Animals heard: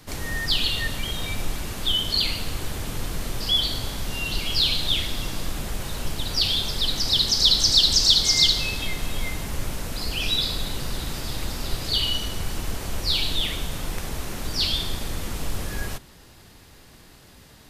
Hermit Thrush, Ovenbird, Red-eyed Vireo